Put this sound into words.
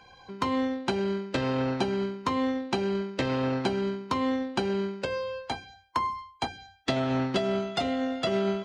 Laptop Piano Practice
Me practicing using the laptops keyboard.
Synth, practice